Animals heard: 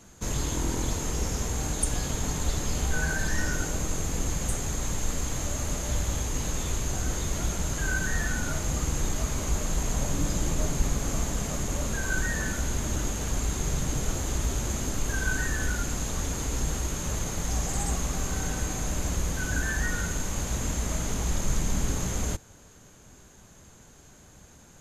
Long-tailed Manakin, Yellow-faced Grassquit